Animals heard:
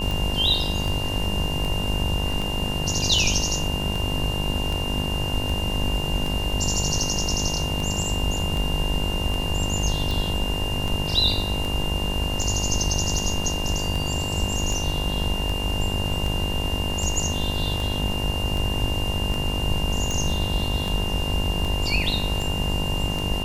Black-capped Chickadee, Blue-headed Vireo